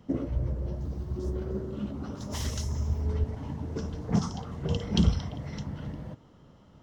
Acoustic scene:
bus